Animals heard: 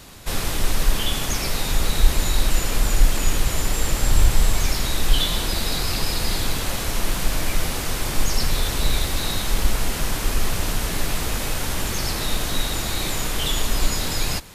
Golden-crowned Kinglet, Mountain Chickadee, Western Tanager, Yellow-rumped Warbler